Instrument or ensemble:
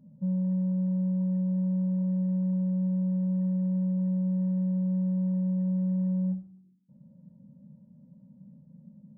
renaissance organ